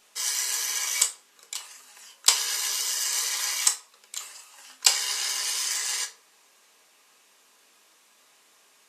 In an antique store in LaConner, Washington I saw a old black desk rotary dial telephone. I dialed the numbers 1 through 0 and recorded them on my cell phone. It's a fairly clear recording and different from the other rotary dial sounds here. I rolled off the low end a bit to get rid of some ambient noise in the store.